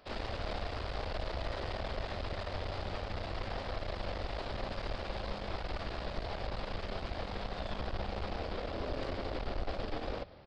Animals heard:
Blue Jay